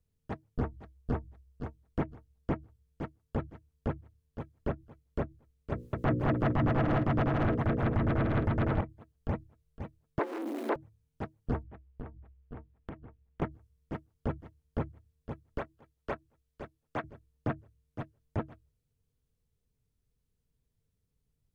16 Bar Guitar Snare with Delay at 88bpm
(use PO-12 018)
operator, drum-loop, pocket, ibanez, drum, beat, organ, rhythm, distortion, engineering, maneki, clean, neko, teenage, Monday, 88bpm, snare, drums, mxr, guitar, cheap, rg2620, po-12, percussion-loop, machine, loop